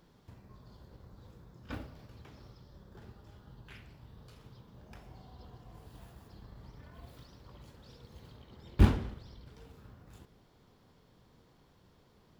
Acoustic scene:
residential area